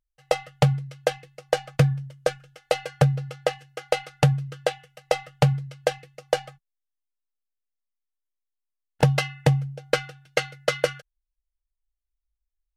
darbuka loops pack